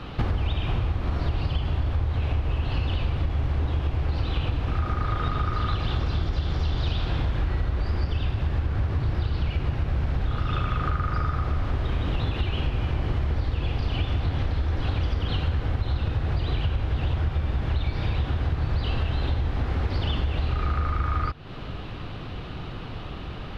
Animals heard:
Ovenbird, Red-eyed Vireo, unidentified bird